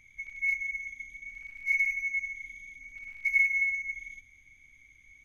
Custom programmed granular synthesis sampling instrument